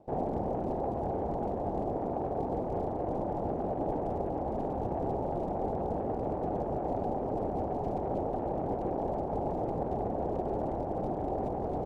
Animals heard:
Black-throated Green Warbler, Hermit Thrush, Red-eyed Vireo